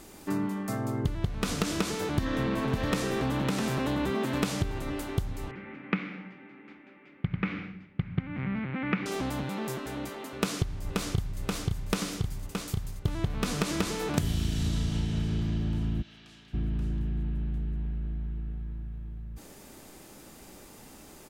A rather bouncy instrumental. Good for news, science, documentaries, etc. Hope you like. Enjoy!